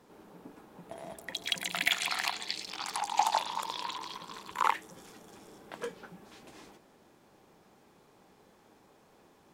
One of the most beautiful man-made sounds is coffee pouring into a mug. Made on June 23rd, 2016 using a Sennheiser ME66 Microphone going into a Marantz PMD661.
coffee, morning-routine, pouring